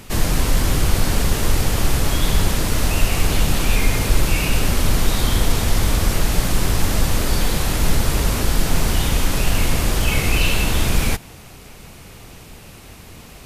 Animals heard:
American Robin, Blue-headed Vireo